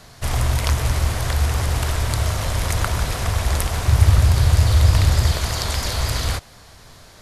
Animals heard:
Ovenbird